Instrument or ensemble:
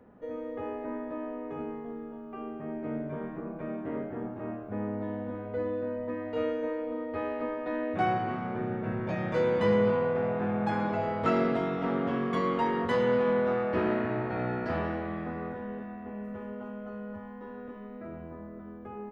solo piano